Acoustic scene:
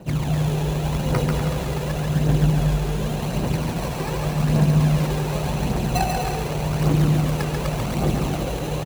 park